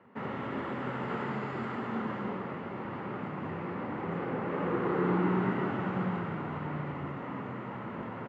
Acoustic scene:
street